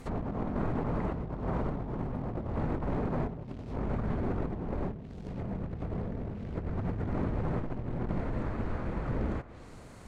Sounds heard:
thunder, rain, water, thunderstorm